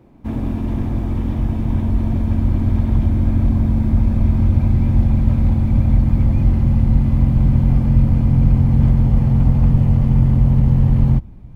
Distant small boat returning to marina
Small distant boat returning to Marina with the sound of wading bird calls and waves hitting the embankment. A man and his dog were on board though I cannot clarify if the dog barked or the man sneezed. Microphone positioned on an embankment in Hamford Water Nature Reserve, Essex, Uk. Recorded with a Zoom H6 MSH-6 stereo mic in winter (January)
outside-ambient, England, curlew, decelerating, waves, Hamfordwater, motor-boat, engine, uk, zoom-h6, stereo, h6, birdsong, Boat, Hamford-water-nature-reserve, msh-6, boat-engine, ambience, estuary, msh6, wading-birds, backwaters, sandpiper, hamford-water, accelerating, estuary-birds, essex, field-recording